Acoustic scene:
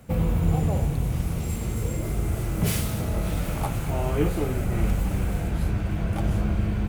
bus